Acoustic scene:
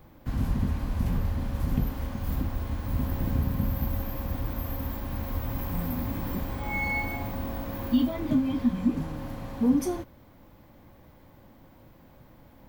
bus